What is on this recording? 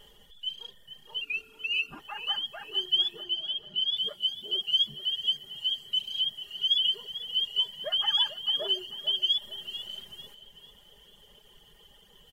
Recording made at 11:30 at night on the edge of a pond near a deep forest....of course the spring peepers are chorusing, but then, from farther away, but definately still audible, some coyotes start calling out. Wonderful night-ambience. Enjoy